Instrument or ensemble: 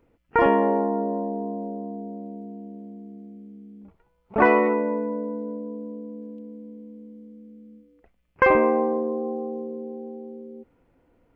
electric guitar